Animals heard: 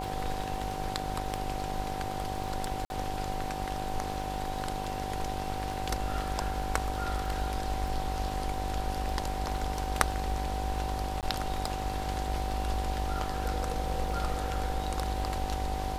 American Crow